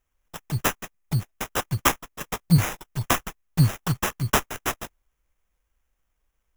Beat box 98BPM 02 mono
A lofi beatbox percussion loop at 98 BPM.
89BMP, 98-BPM, beatboxing, drums, lofi, loop, mono, percussion, rhythm